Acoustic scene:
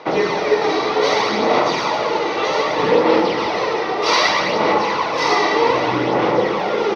restaurant